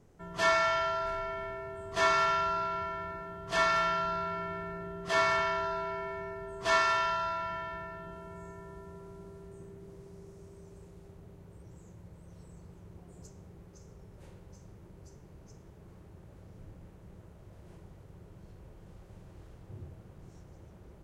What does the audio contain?
111013 - Sirmione - Kirchenuhr Mit Umgebung
field recording with surrounding of the church in Sirmione and the church bell ringing in between.
bell, church, field-recording